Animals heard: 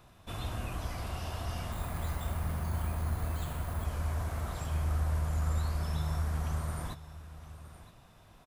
Red-eyed Vireo, Song Sparrow